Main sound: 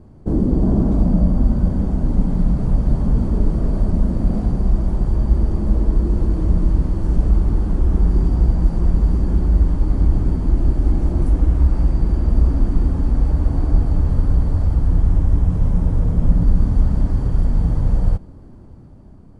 cat meow